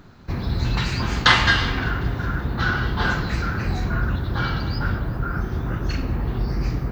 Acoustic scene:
park